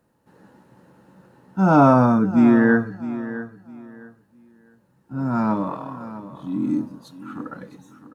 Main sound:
sigh